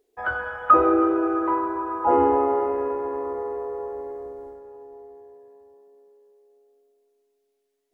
A phrase in style of Debussy and contemporaries.
story-telling, atmosphere